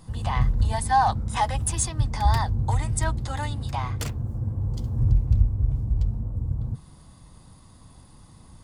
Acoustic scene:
car